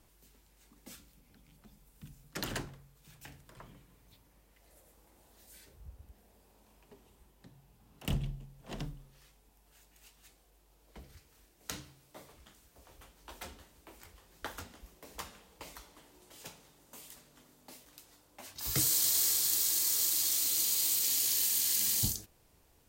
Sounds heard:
footsteps, running water, window open close